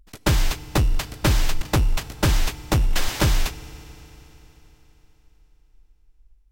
omg-drums-2
Another drum loop! Yay!
thanks for listening to this sound, number 217557